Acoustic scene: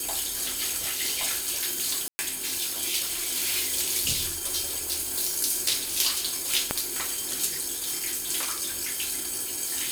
restroom